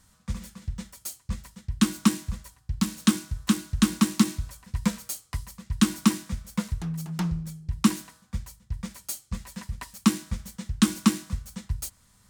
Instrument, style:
drum kit, latin